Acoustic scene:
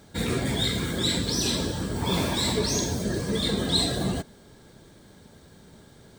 residential area